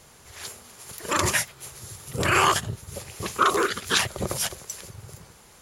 Dog growling
A maltese terrior cross growling when its ball is being snatched away.